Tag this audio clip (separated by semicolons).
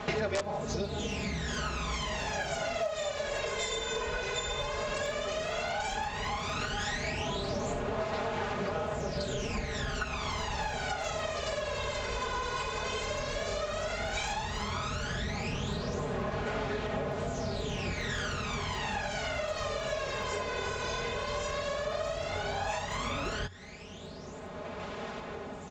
chatter; crowd; market; people; talking; voices; walla